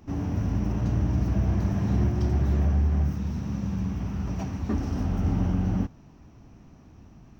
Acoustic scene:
bus